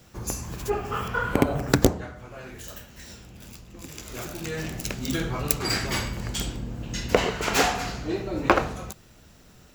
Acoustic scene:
restaurant